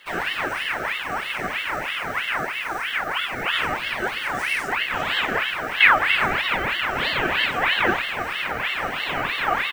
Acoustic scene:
residential area